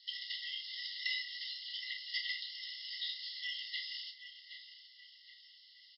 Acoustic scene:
restaurant